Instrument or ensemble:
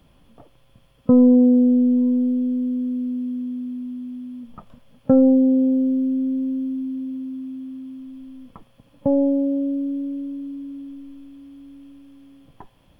electric guitar